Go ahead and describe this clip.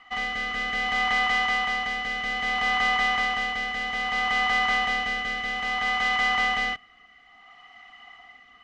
This is the digital Belgian railroad crossing alarm sound.
The Belgian railroad company Infrabel replaced all the mechanical bells at railroad crossings with a pulsating digital sound that they claim to be more efficient and safe then the previous analog bell sound. Infrabel made this recording available online as part of a media campaign about the replacement.
infrabel, unidirectional, barrier, crossing, belgium, sign, electronic, nmbs, train, railroad, sncf, pulse, digital